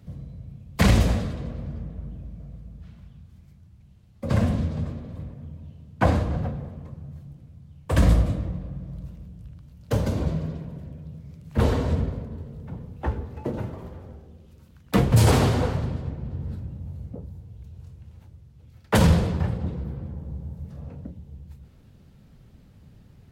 throwing stuff in dumpster sounds like gunshots
I tossed some stuff in an empty dumpster-- it echoed and sounded like gunshots